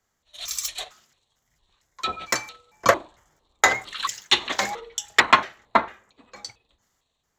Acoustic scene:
kitchen